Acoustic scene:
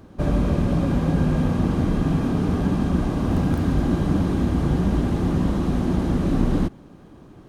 subway